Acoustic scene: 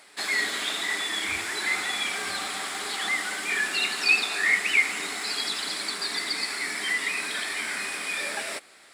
park